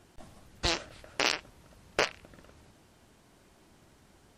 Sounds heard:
fart